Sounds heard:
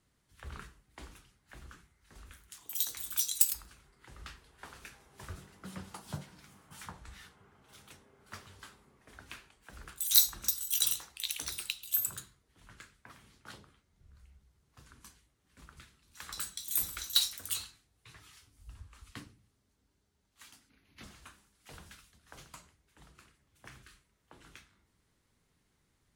footsteps, keychain